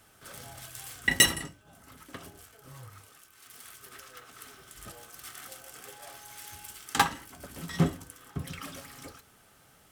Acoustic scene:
kitchen